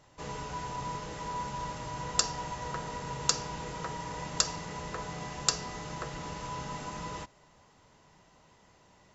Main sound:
valve